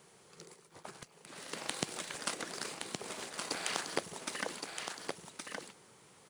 crunching scraping
Combination of crunching and scraping sounds.